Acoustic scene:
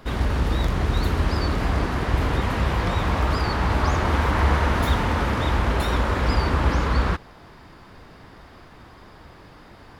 park